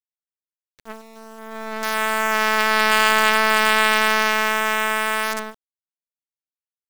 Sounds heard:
trumpet, brass instrument, musical instrument, music